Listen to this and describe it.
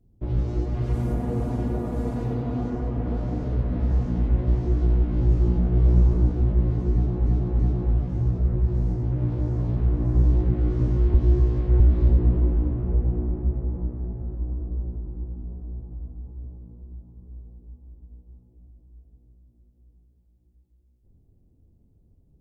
Dark Ambient backgrounding 002
Creepy deep electronic sound to use fill your music's background. Wavy electric mix of basses and highs with metallic taste.